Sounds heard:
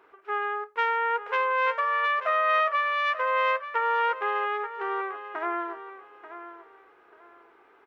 trumpet, brass instrument, musical instrument, music